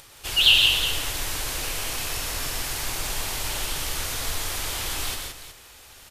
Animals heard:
Scarlet Tanager